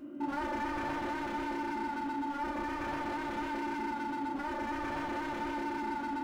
onboard alien craft
on-board a lo fi spaceship from the 50s.